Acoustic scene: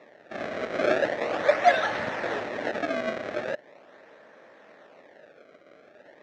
park